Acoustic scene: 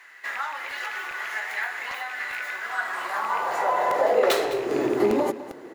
cafe